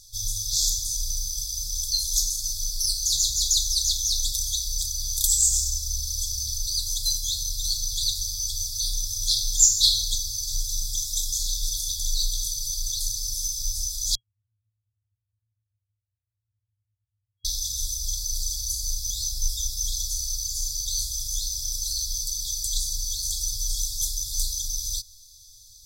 Forest. Quiet steps, birds and crickets // Metsä. Hiljaisia askelten ääniä, lintuja ja sirkkoja.
Paikka/place: Intia / India
Aika/date: 1982